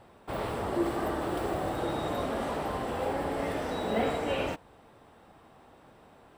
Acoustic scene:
subway station